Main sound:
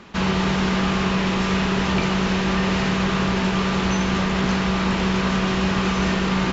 pump